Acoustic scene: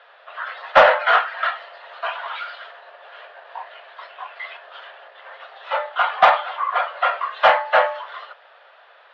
kitchen